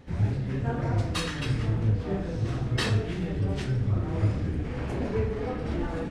14.09.15 zajazd chrobry restaurant
14.09.2015: around 16.00. Zajazd Chrobry restaurant in Torzym (Poland).